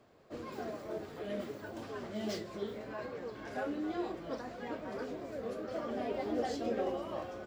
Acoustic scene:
park